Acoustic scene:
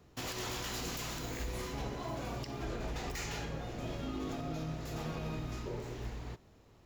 cafe